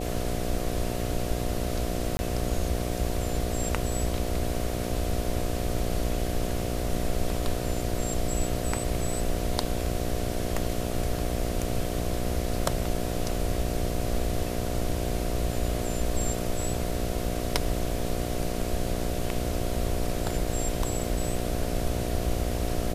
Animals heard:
Golden-crowned Kinglet